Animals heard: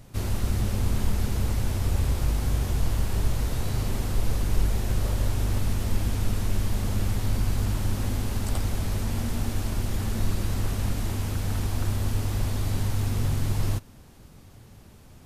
Hermit Thrush